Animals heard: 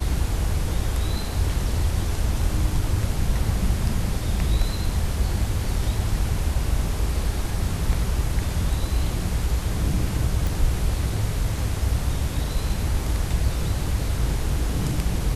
Eastern Wood-Pewee